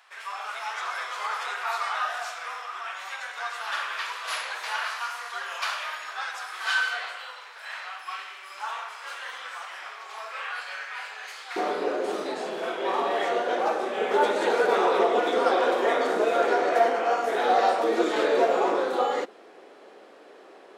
Indian Coffeehouse (M/S stereo)